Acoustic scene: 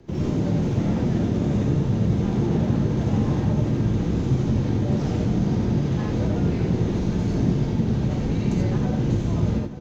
subway